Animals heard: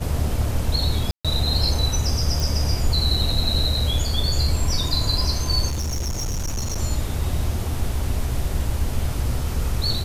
Black-throated Green Warbler, Eastern Wood pewee, Hairy Woodpecker, Winter Wren